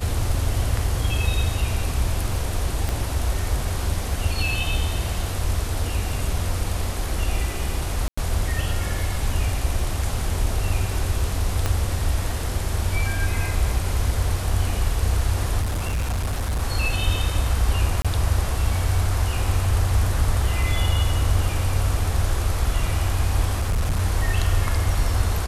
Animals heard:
Wood Thrush